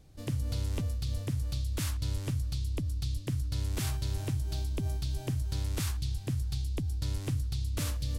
Electronic music loop M1.
Synths:Ableton live,Silenth1,M1
Synth, original, loop, bass, techno, kick, electro, music, house, hard, M1, Electronic, beat, drum, dance